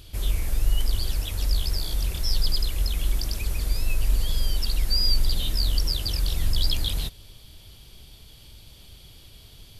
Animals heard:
Eurasian Skylark